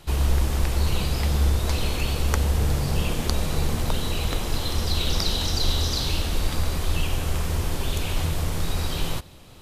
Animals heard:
Eastern Wood pewee, Hermit Thrush, Ovenbird, Red-eyed Vireo